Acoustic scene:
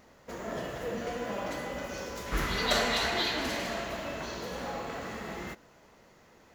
subway station